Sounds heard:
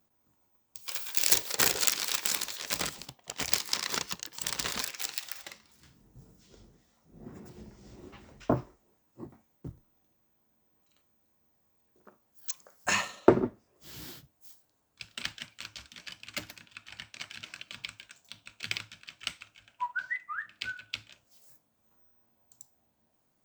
keyboard typing, phone ringing